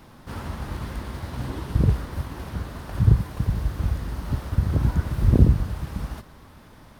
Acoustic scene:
residential area